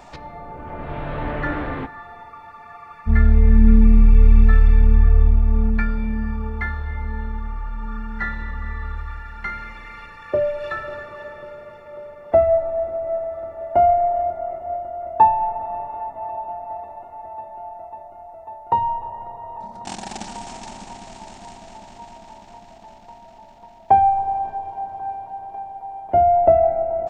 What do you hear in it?
Crazed and confused collection of sounds and noises to indicate confusion/dream sequence/desperation/madness. Some thematic linkage to Dark Ice Chords and Dark Piano